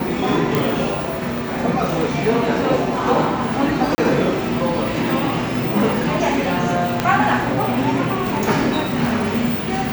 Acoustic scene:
cafe